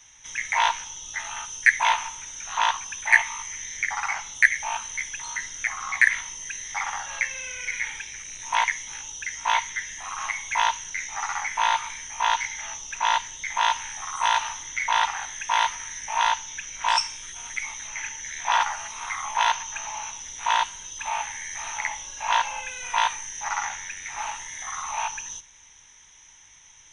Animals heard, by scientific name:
Dendropsophus nanus, Phyllomedusa sauvagii, Physalaemus albonotatus, Pithecopus azureus, Scinax fuscovarius